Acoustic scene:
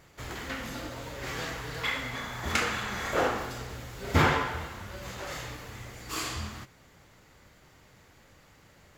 restaurant